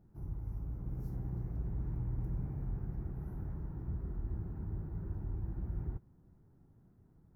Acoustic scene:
car